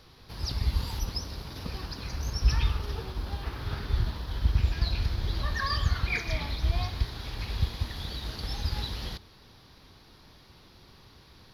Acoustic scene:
park